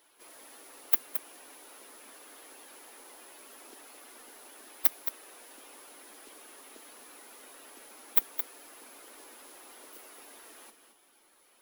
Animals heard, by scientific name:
Poecilimon ornatus